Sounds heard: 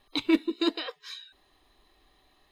laughter, human voice